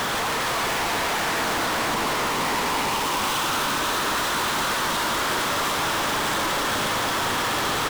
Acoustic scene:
street